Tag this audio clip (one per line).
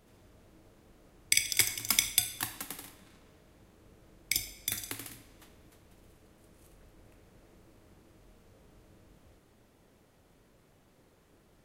drop
plate
rice